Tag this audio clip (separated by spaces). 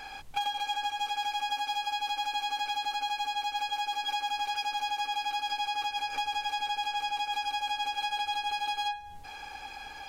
violin tremolo